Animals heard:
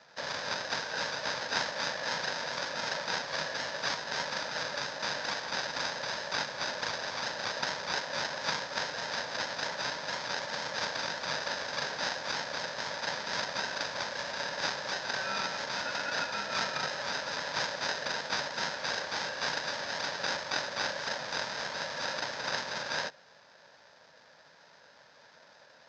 Black-faced Antthrush, Hauxwell's Thrush, Russet-backed Oropendola, Thrush-like Wren